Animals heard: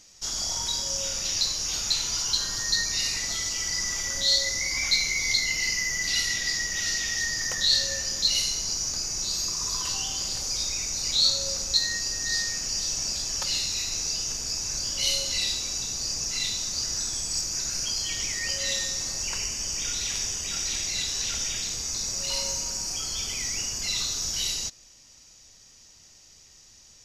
Buff-throated Saltator, Cobalt-winged Parakeet, Gray-fronted Dove, Rufous-fronted Antthrush, Thrush-like Wren